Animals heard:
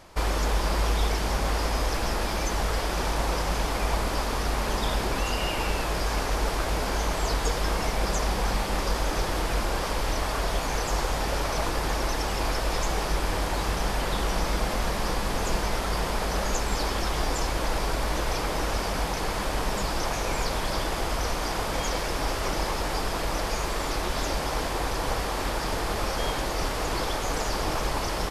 Rufous-breasted Wren, Yellow-bellied Elaenia